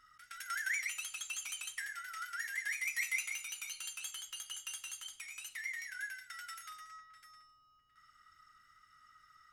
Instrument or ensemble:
flexatone